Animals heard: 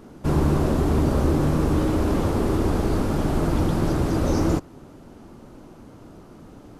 Rufous-capped Warbler